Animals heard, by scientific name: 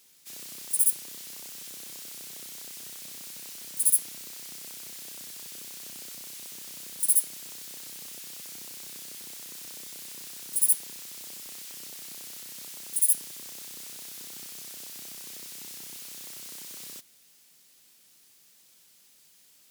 Pholidoptera griseoaptera